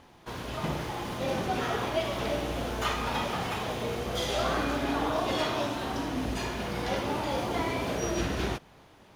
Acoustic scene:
restaurant